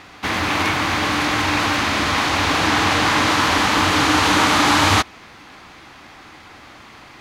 soft rain decreasing
a bit of rain combined with typical city sounds. recorded from my apartment in the 4th floor
birds, rain, street, city